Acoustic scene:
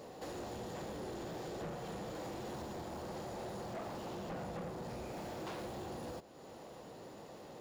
elevator